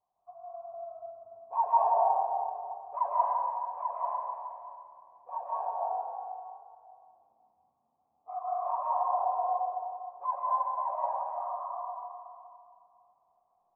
Amb:Dogs:Street:Bark
This audio was recorder with a ZOOM F4 + MKH 416, for a mexican documental of the virgin of Zapopan, in GDL,Jalisco.Mex.